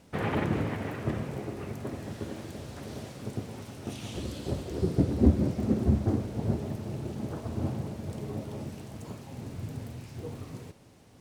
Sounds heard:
thunder, thunderstorm